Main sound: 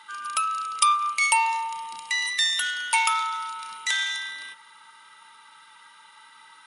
bell